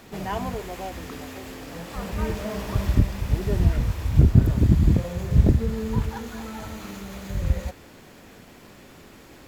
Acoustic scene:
park